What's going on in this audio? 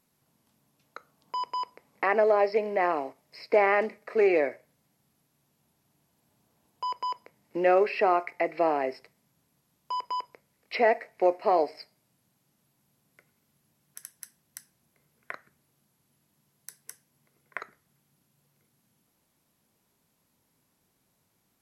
Lifepak 12 touched
Sound grab of a Lifepak 12 ECG Monitor / Defibrillator. Beeps and voice prompts. Borrowed while I was working on a defib tester. It does a bunch of other stuff like invasive BP and was having general printing issues but ... I don't remember what the record chain was.
ecg, ekg, defibrillator